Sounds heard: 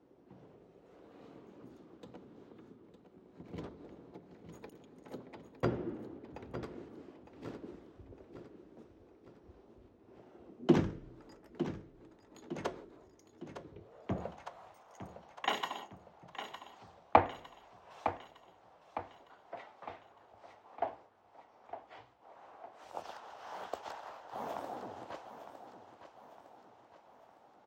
door open close, footsteps, keychain, wardrobe drawer open close